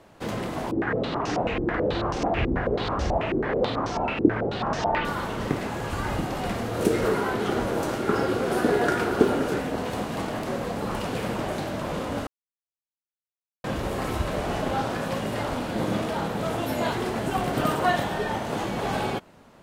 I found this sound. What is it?
In the Ikebukuro Subway station in Tokyo, below ground. You can hear people walking, talking, and the trains pass below and overhead.
Recording made on 23 July 2009 with a Zoom H4 recorder. Light processing done in Peak LE.